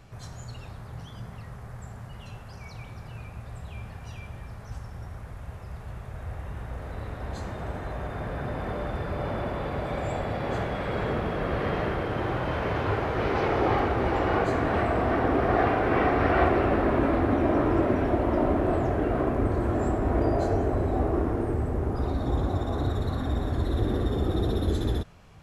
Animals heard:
Baltimore Oriole, Gray Catbird, Hairy Woodpecker